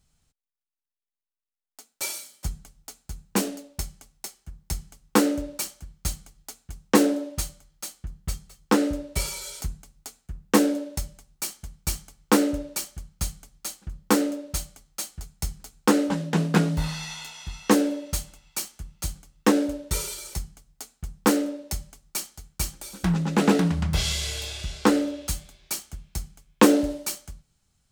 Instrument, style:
drum kit, hiphop